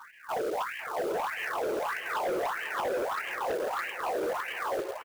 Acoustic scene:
restaurant